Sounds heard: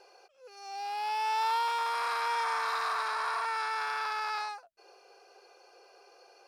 screaming, yell, human voice, shout